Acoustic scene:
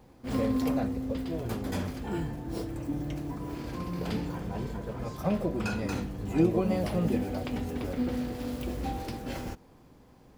restaurant